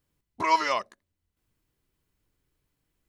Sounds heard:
male speech and man speaking, speech, human voice